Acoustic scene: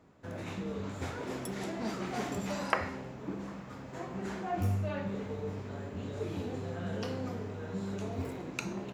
restaurant